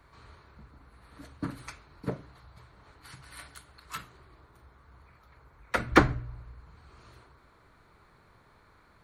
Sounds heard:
door open close, footsteps